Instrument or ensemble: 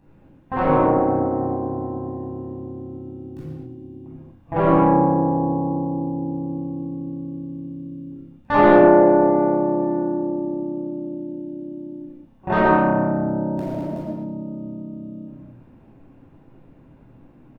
electric guitar